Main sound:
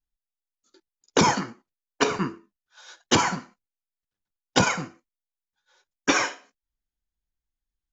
cough